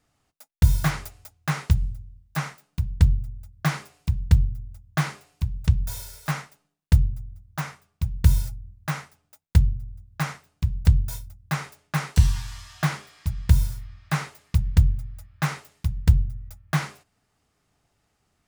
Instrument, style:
drum kit, rock